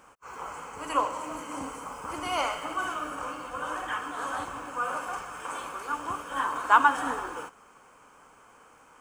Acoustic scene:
subway station